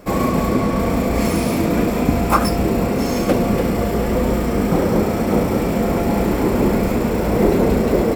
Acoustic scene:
subway